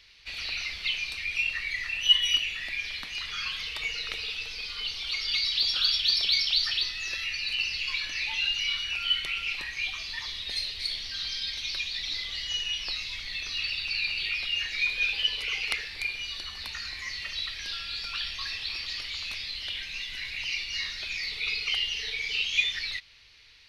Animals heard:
Apapane, Hawaii Amakihi, Iiwi, Red-billed Leiothrix, Warbling White-eye